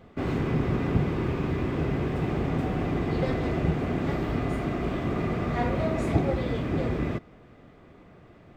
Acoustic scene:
subway